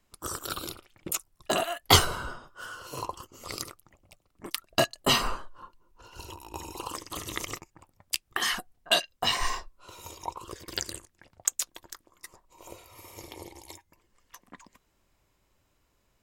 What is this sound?
weird blood drinking
A strange combination of slurps, sips, loud drinking, and burping that I used in an episode of a comedy podcast where a vampire drank a bunch of blood.
burp, burping, drink, drinking, sip, sipping, slurping, straw, vampire